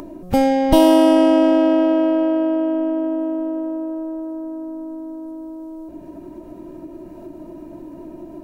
Samples of a (de)tuned guitar project.
acoustic, guitar, oneshot